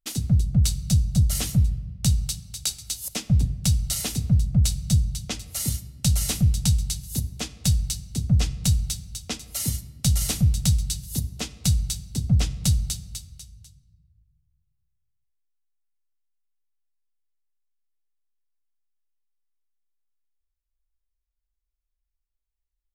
gitan-drums
drums, full